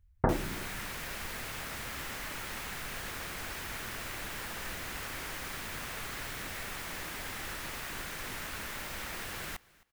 Shaman Hand Frame Drum 12
Shaman Hand Frame Drum
Studio Recording
Rode NT1000
AKG C1000s
Clock Audio C 009E-RF Boundary Microphone
Reaper DAW
shamanic, percussive, hand, shaman, percs, drums, percussion